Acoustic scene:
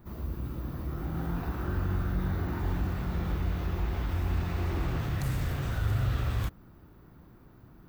residential area